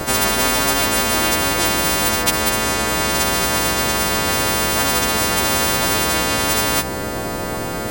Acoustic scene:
subway station